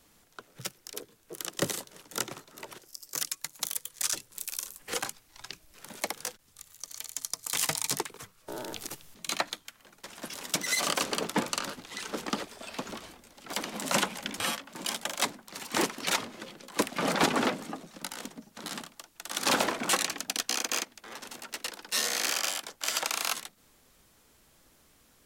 Wood-break-stress
stretch, stress, Wood, breaking, breaks